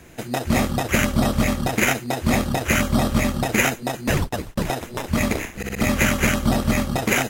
Crushed XHuman136
Another one of my Human Drum Kits at 136 BPM. Dope.
Beat, BPM, vocal, crushed, voice, bit, 8-bit, Human